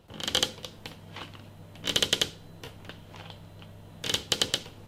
Creaking floorboards 01
Creak, Floor-boards, Sound